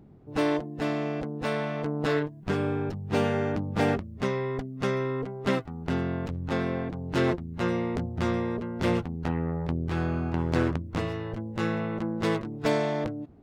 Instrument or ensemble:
acoustic guitar